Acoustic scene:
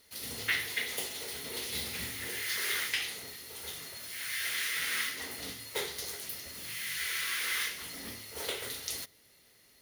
restroom